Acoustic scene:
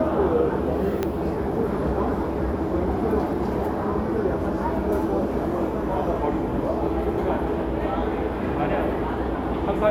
crowded indoor